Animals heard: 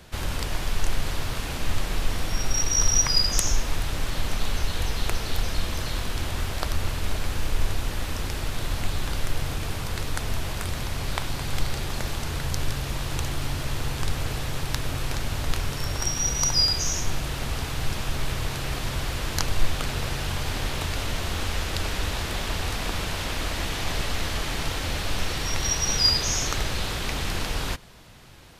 Black-throated Green Warbler, Ovenbird